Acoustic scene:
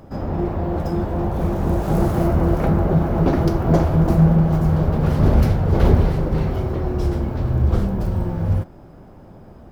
bus